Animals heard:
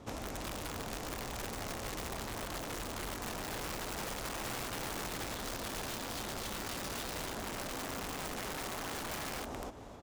Ovenbird